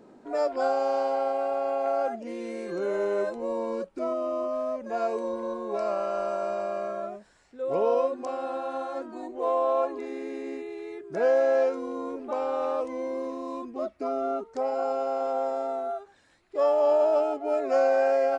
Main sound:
singing